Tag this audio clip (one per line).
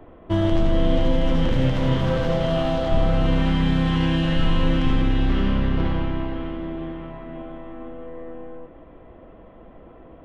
abox
choral
jambot
music
synthetic
voices